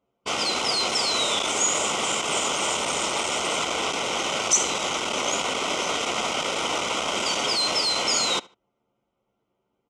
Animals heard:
Rufous-capped Warbler, Rufous-collared Sparrow